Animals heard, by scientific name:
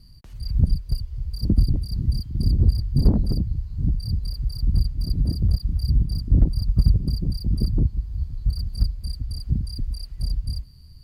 Gryllus campestris